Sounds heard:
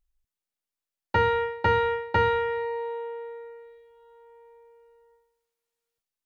piano, keyboard (musical), musical instrument, music